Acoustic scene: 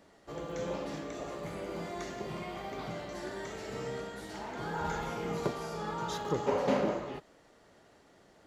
cafe